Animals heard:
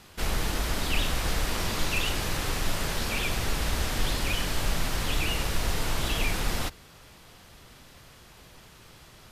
Red-eyed Vireo